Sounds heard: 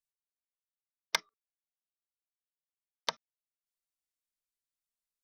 tap